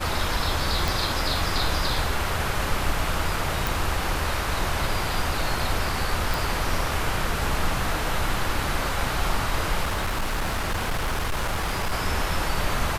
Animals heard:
Black-throated Blue Warbler, Black-throated Green Warbler, Ovenbird